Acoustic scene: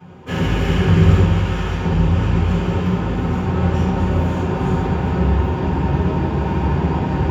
subway